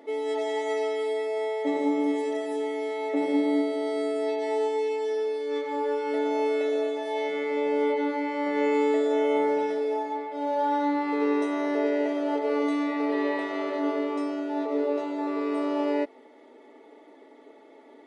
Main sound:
violin